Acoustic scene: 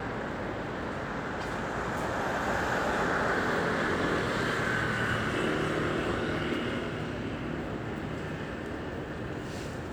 street